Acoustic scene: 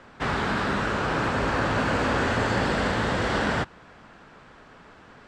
street